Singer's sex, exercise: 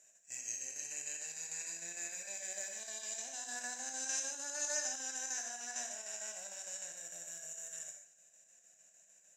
male, scales